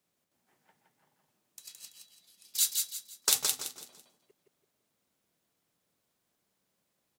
Sword Being Unsheathed
The sound of a sword being withdrawn (with some difficulty) from a sheath, and then accidentally being dropped and hitting the ground. Also sounds like metal scraping metal.
Created by rubbing a scissors against a cheese knife.
impact, sword, fall, clang, sword-falling, metal, clank